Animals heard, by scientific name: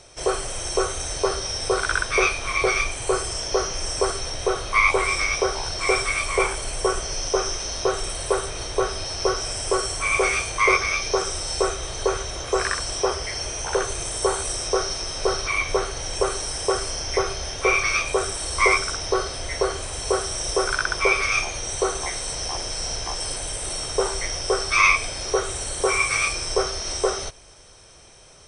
Boana albomarginata, Boana faber, Dendropsophus elegans, Phyllomedusa distincta